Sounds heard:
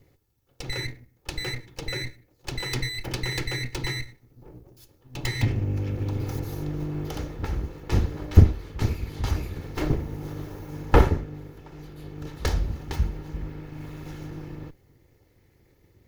microwave